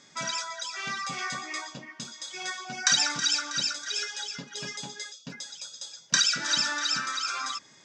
This was created with sampled percussion from the keyboard in Adobe Audition CS6 and recorded via Logitech webcam mic. The sound was further de-noised and cleaned in Audition's spectral view and effects applied to make the arrangement work.
Hopefully this will prove useful to some.